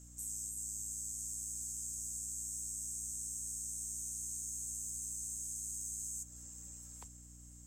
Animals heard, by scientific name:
Tibicina haematodes